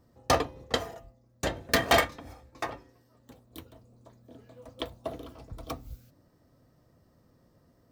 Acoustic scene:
kitchen